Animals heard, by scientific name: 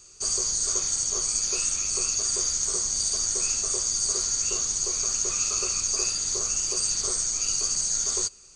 Boana albomarginata, Boana faber